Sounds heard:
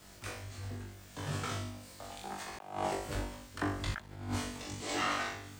cutlery dishes